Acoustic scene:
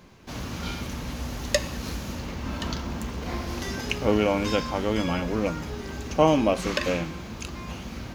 restaurant